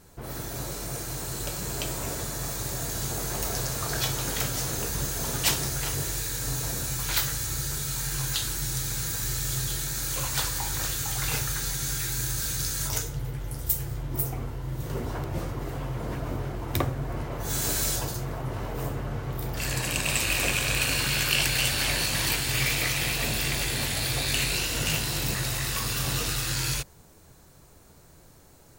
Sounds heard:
running water